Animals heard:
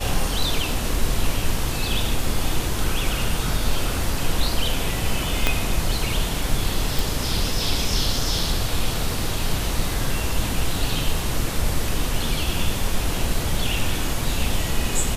Ovenbird, Red-eyed Vireo, Wood Thrush